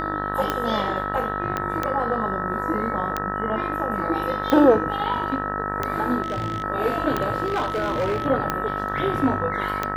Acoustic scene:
crowded indoor